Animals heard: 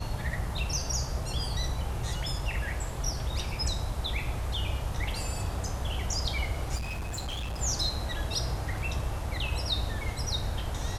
Gray Catbird